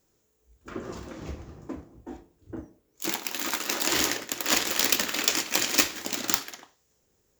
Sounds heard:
wardrobe drawer open close